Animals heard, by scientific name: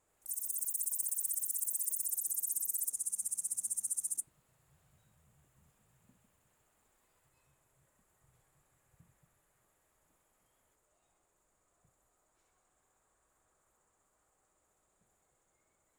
Tettigonia cantans